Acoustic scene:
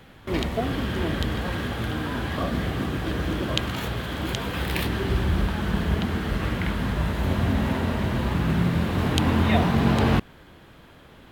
residential area